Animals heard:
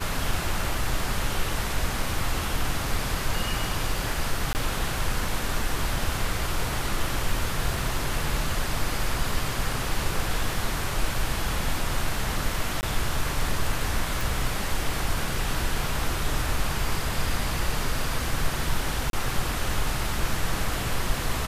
Dark-eyed Junco, Wood Thrush